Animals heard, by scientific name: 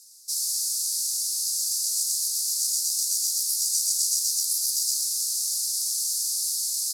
Stenobothrus fischeri